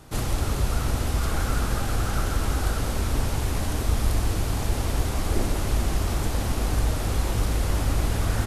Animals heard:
American Crow